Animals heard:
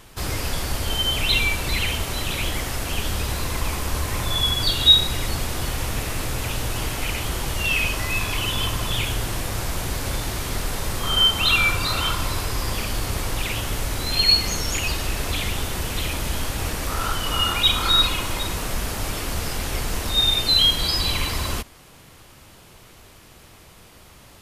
Common Raven, Hermit Thrush, Western Tanager